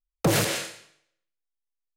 this is the second Snare have fun!